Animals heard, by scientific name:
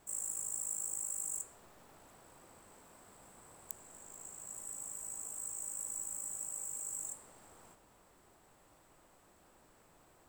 Tettigonia cantans